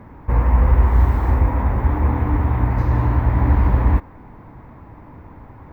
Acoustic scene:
elevator